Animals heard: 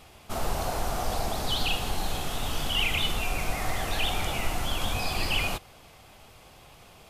Chestnut-sided Warbler, Red-eyed Vireo, Rose-breasted Grosbeak, Scarlet Tanager, Veery